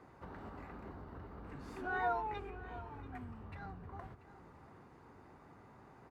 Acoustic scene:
car